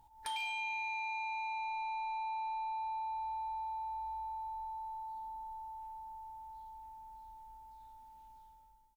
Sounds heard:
bell, doorbell, door, domestic sounds and home sounds, alarm